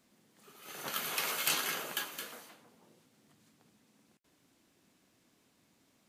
Opening a shower curtain.